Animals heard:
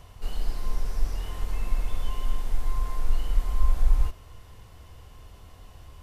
Hermit Thrush, Northern Parula